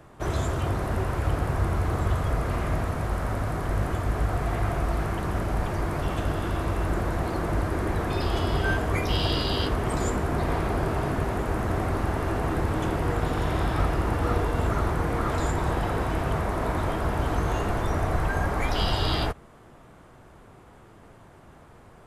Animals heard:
American Crow, Common Grackle, Mourning Dove, Red-winged Blackbird